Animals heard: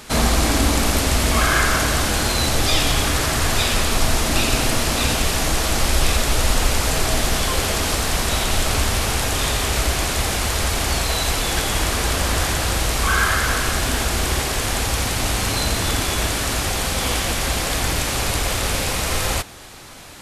Black-capped Chickadee, Red-bellied Woodpecker, unidentified bird